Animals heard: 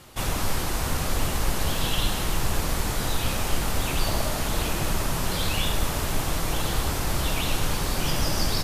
Chestnut-sided Warbler, Red-eyed Vireo